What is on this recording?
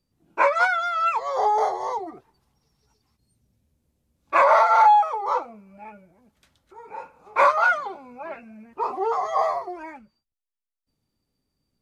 yowl a dog
A little dog yowl
animal, dog, yowl